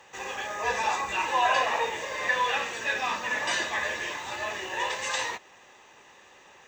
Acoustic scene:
restaurant